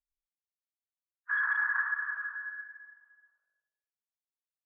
A dual mono recording of active sonar. Made by pitch shifting a recording of a modern depth finder.
active-sonar, loop, ping, sonar, submarine, u-boat